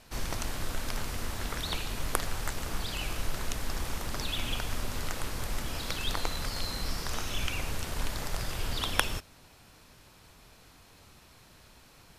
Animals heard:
Black-throated Blue Warbler, Black-throated Green Warbler, Red-eyed Vireo